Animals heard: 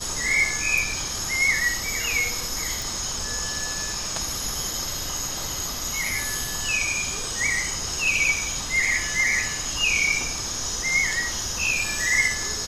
Amazonian Motmot, Gray-fronted Dove, Hauxwell's Thrush, Rufous-capped Antthrush